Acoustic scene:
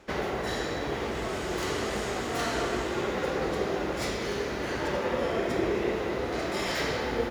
restaurant